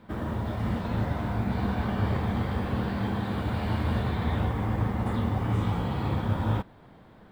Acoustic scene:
residential area